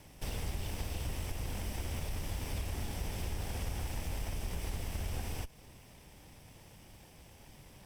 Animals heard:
Ovenbird